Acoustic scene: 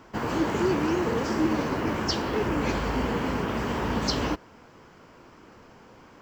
residential area